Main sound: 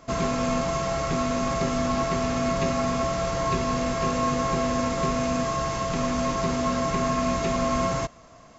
slide rail